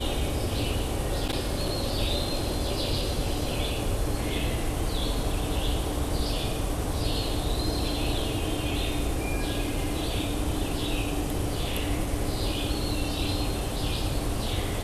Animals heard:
Eastern Wood-Pewee, Red-eyed Vireo, Veery